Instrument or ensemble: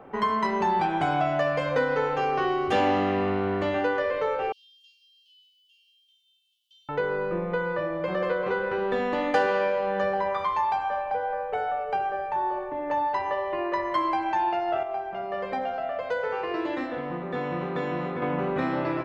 solo piano